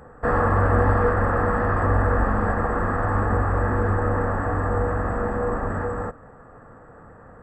Spooky Sounds from Pitching my vocals but the problem is some high resonance seems to show which is kind of then itch sound to heard